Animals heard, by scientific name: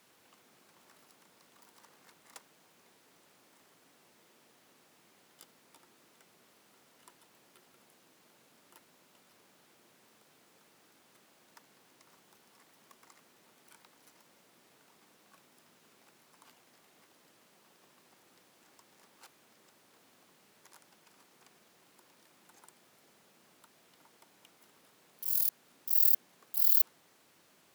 Rhacocleis buchichii